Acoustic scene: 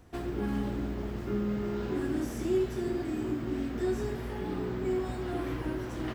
cafe